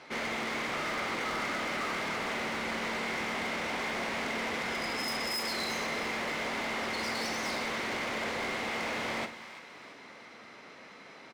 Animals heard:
American Crow, Black-throated Green Warbler, Magnolia Warbler